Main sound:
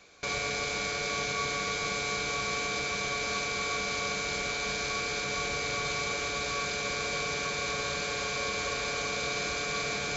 pump